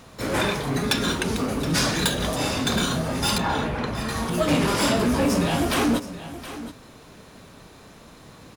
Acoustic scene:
crowded indoor